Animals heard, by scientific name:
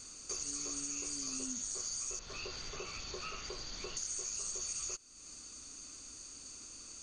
Boana albomarginata, Boana faber